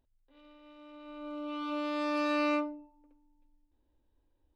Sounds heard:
bowed string instrument, musical instrument, music